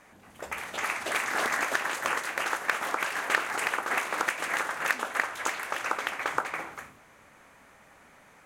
Clapping at a small event in Portland OR, recorded on Tascam DR07
Clapping, crowd, public